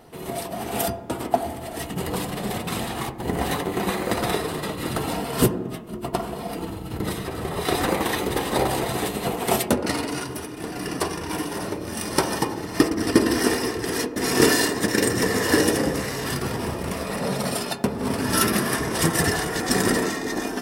elevator moving scraping metal sliding
sounds recorded on zoom h2n, edited in audacity.
descending, friction, grinding, lift, metallic, scraping, scuff, slide